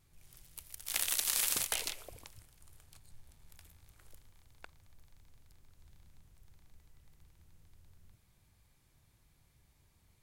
Ice Crack 1
ice, ice-crack